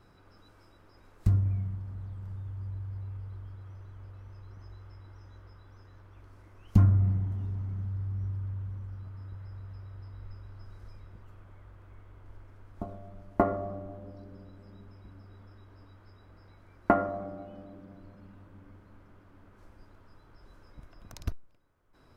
03 metal kicks
me kicking in a huge metal structure up in a mountain + distant birds and ambiance.
snare, kick, metal